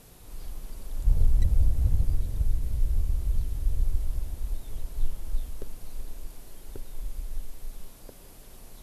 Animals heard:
Eurasian Skylark, Hawaii Amakihi